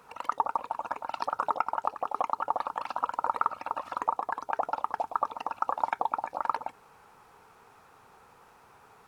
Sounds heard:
liquid